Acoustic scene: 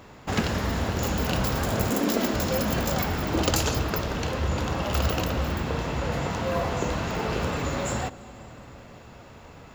subway station